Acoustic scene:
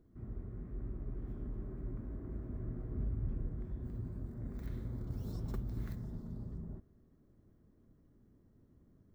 car